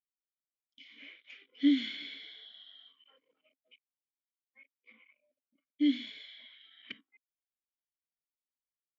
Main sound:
sigh